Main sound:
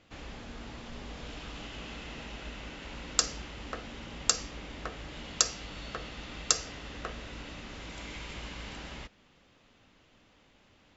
valve